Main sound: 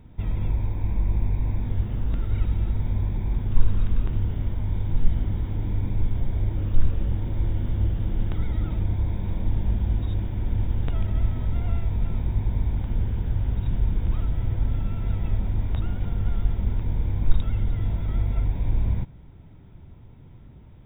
mosquito